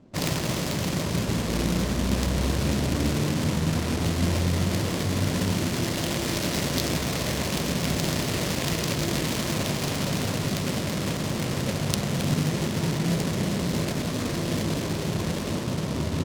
Kemi 011008 klo 2128
Windy evening in city Kemi ,Finland. Recorded 1.10.2008at 9.30 pm from the second floor window with ZoomH2 recorder.You can hear leaves (aspen)in wind.
zoomh2, finland, leaves, cars, wind, evening, kemi, flickr